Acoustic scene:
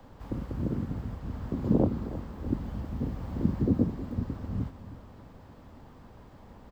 residential area